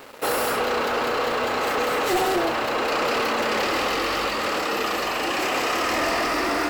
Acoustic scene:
street